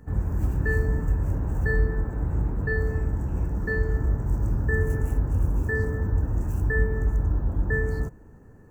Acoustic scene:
car